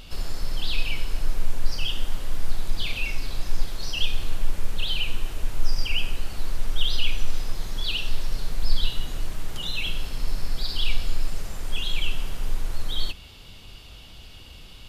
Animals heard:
Black-throated Green Warbler, Blackburnian Warbler, Dark-eyed Junco, Eastern Wood pewee, Ovenbird, Pine Warbler, Red-eyed Vireo